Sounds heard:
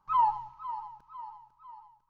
bird vocalization and bird call and bird song, bird, wild animals, animal